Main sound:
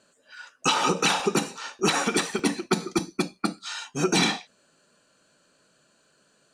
cough